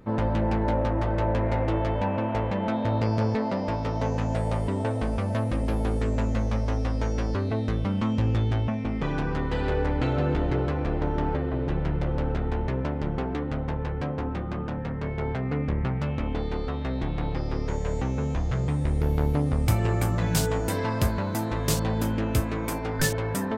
Berlin Town – Synthwave Track for Retrowave and Games
Berlin Town is a lush synthwave track that blends slow pop tempos with dreamy 80s synth textures.
Thank you for listening.
USAGE RIGHTS AND LIMITATIONS
ABOUT THE ARTIST:
Creatively influenced by the likes of Vangelis, Jean Michel Jarre, KOTO, Laserdance, and Røyksopp, Tangerine Dream and Kraftwerk to name a few.
USAGE RIGHTS AND LIMITATIONS:
Thank you for your cooperation.
Take care and enjoy this composition!